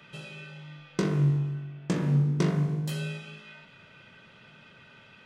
a psychedelic robotic song for backround music or whatever,
made with Magix Music Maker 2013 and Vita solo instruments